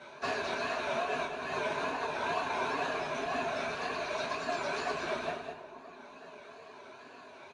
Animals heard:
Blackburnian Warbler, Nashville Warbler, Pine Warbler